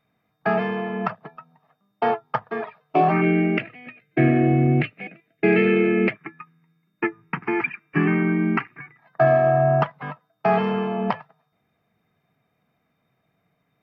Funky Soul Acid Guitar 1 - 96bpm
96bpm, ambient, cool, fender, funky, groovy, guitar, improvised, lofi, loop, oldtape, quantized, soul, vintage